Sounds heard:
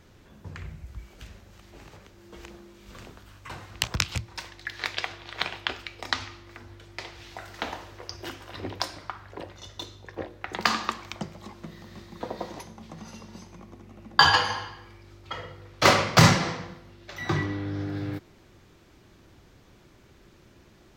cutlery dishes, footsteps, microwave